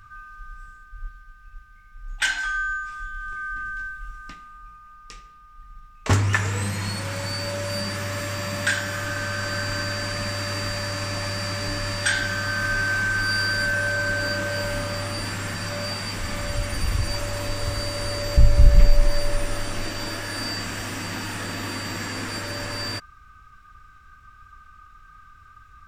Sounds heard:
bell ringing, vacuum cleaner